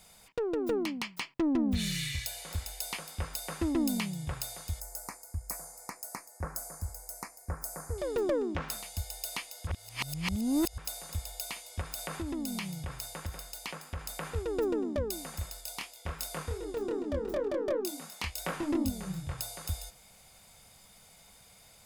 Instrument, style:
drum kit, latin